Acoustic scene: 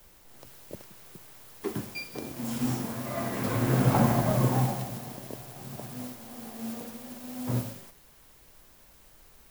elevator